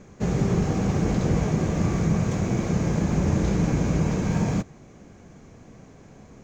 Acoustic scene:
subway